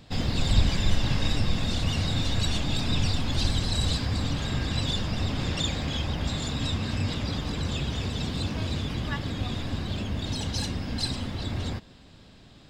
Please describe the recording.
I only just caught this. The sound of a freight train passing through Port Augusta - South Australia,. And then it is gone.
Recorded onto a Zoom f4 with two sennheiser mics arranged in an MS setup.